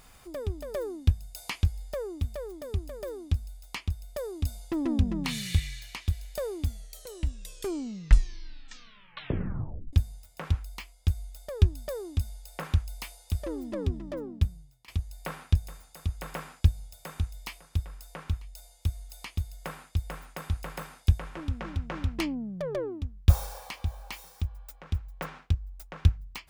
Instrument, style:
drum kit, afrocuban